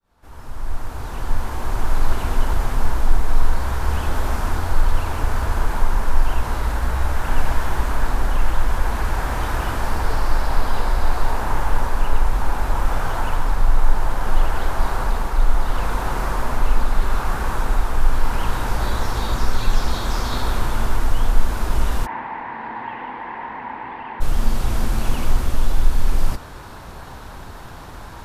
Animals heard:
Blackburnian Warbler, Ovenbird, Pine Warbler, Red-eyed Vireo